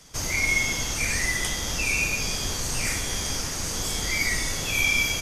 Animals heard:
Amazonian Grosbeak, Hauxwell's Thrush, unidentified bird